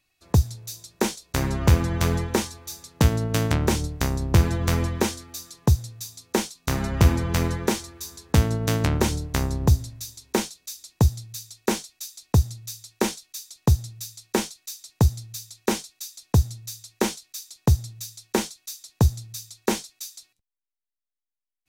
I made this simple loop. For me it's sounds like some game soundtrack.
heroes, Background, brave, soundtrack, minimal, videogame, Game, Loop